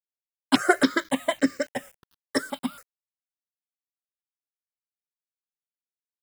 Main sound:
cough